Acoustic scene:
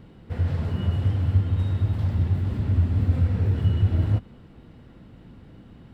subway station